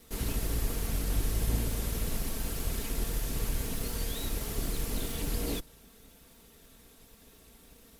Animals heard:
Eurasian Skylark, Hawaii Amakihi